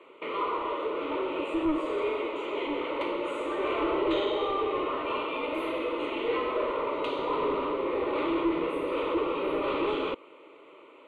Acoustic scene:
subway station